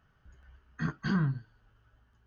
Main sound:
throat clearing